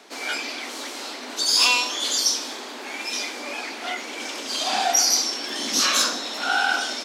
saz birds2
A large number of birds calling, including Pied Crow, White-necked Raven, cranes, grackles, lorikeets, and some close-up calls from a Hill Myna.
tropical, zoo, jungle, myna, birds, aviary, rainforest